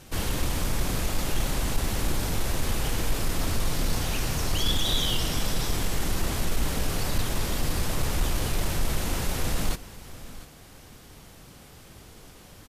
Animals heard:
Nashville Warbler, Olive-sided Flycatcher